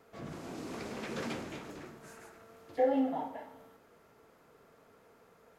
A sliding metal lift door recorded from the exterior.
lift, sliding, car-park, metal, mechanical, door, elevator